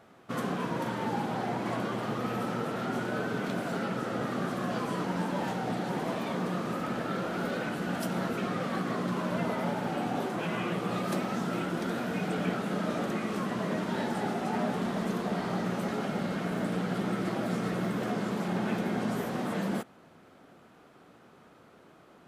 NYC Waiting Line
New York City waiting line at the 9/11 museum, recorded with an iPhone 5S.
Recording date: August 2015